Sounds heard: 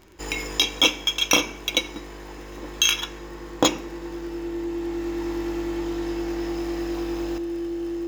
coffee machine, cutlery dishes